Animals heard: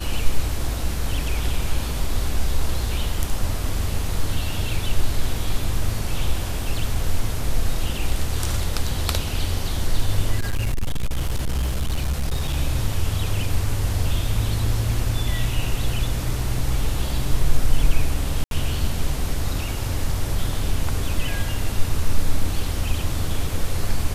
Ovenbird, Red-eyed Vireo, Wood Thrush